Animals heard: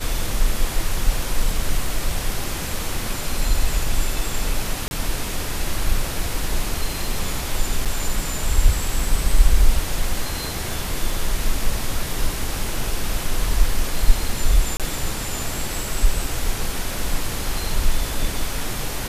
Golden-crowned Kinglet, Mountain Chickadee